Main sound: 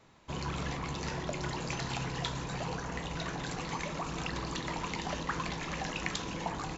pump